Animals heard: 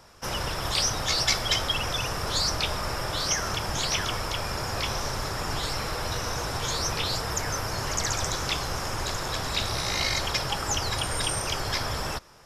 Helmeted Guineafowl, Variable Sunbird